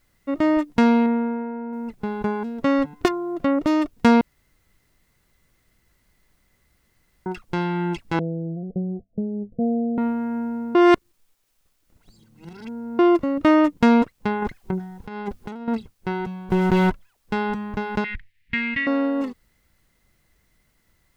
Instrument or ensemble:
acoustic guitar